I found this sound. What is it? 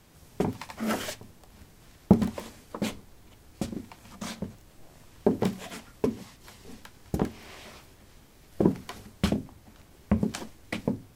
wood 16b trekkingshoes shuffle
Shuffling on a wooden floor: trekking shoes. Recorded with a ZOOM H2 in a basement of a house: a large wooden table placed on a carpet over concrete. Normalized with Audacity.
footsteps, steps